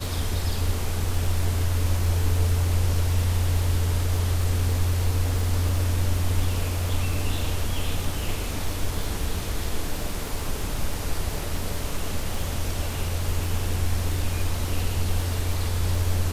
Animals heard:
Ovenbird, Scarlet Tanager